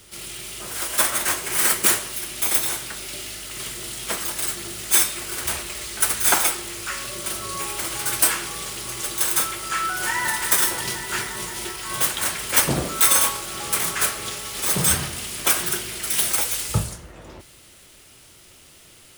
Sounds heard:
cutlery dishes, phone ringing, running water